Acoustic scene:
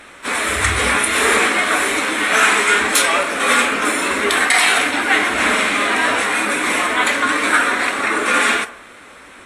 restaurant